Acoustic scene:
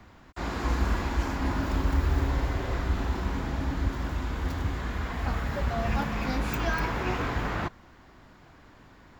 street